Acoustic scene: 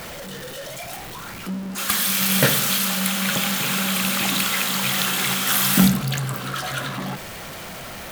restroom